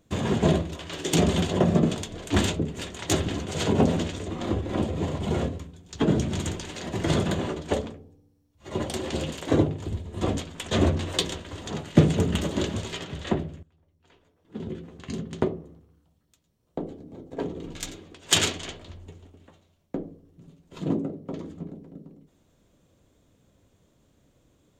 Contact mic recording on a large metal storage case. Rubbing a small, bumpy ball on the surface.